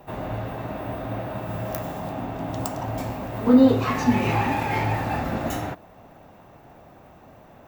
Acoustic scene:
elevator